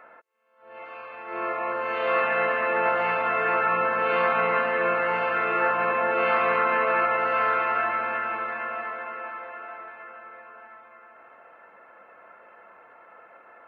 Whisper Too Quiet
A luscious pad/atmosphere perfect for use in soundtrack/scoring, chillwave, liquid funk, dnb, house/progressive, breakbeats, trance, rnb, indie, synthpop, electro, ambient, IDM, downtempo etc.
130-bpm, ambience, dreamy, effects, evolving, expansive, liquid, long, luscious, melodic, morphing, pad, soundscape, wide